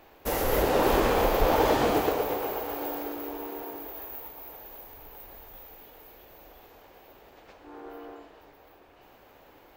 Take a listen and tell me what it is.
Long Freight Train - May 7, 2014
A recording of an Amtrak train going through Cornelia near downtown at 6:00 AM. Goes by pretty quickly.
Transportation, Travel, Public, Countryside, quick, fast